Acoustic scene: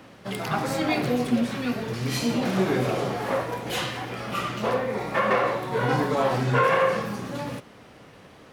crowded indoor